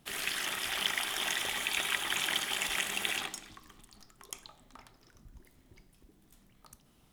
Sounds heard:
water tap and faucet, domestic sounds and home sounds